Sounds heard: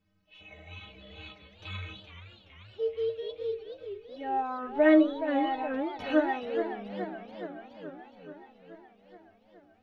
child speech and kid speaking, speech, human voice